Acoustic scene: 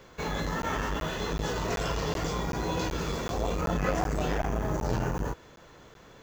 residential area